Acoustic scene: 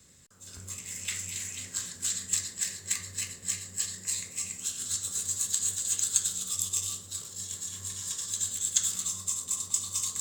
restroom